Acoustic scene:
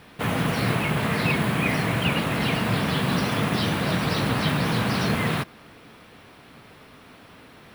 park